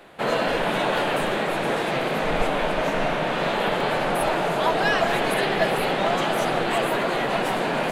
Large crowd very close
A clean raw stereo recording of about a thousand people chatting with each other. Includes distinct dialogue in American English, Iberian Spanish, French and other languages. Recorded in stereo on an H4n. The microphone was positioned inside the crowd. Recorded in a big space with huge ceilings--would be suitable for a theatre, auditorium, rally, sports game, etc., but an experienced editor might be able to make this into an outdoor scene as well. There might be minimal handling noise.
auditorium, Crowd, field-recording, indoor, indoors, inside, people, stereo, talking, theatre, voices